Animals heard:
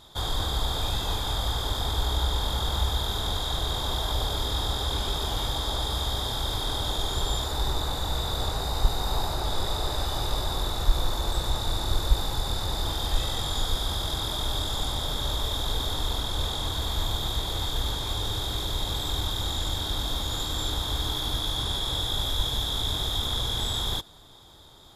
Cedar Waxwing